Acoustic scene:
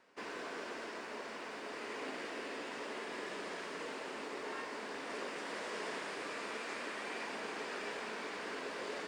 street